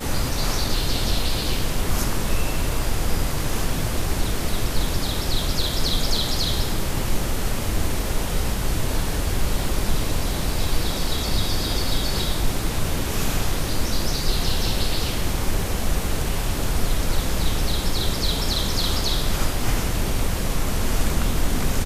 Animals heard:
Black-throated Green Warbler, Northern Waterthrush, Ovenbird